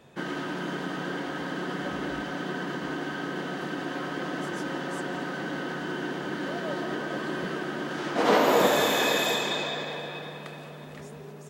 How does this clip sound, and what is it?
Recorded with mini-DV camcorder and Sennheiser MKE 300 directional electret condenser mic.